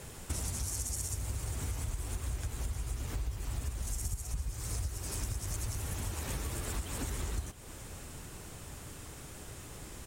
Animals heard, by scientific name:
Pseudochorthippus parallelus